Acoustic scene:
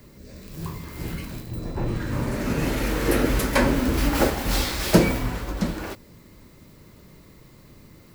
elevator